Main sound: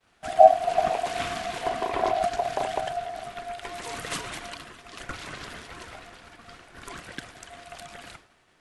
waves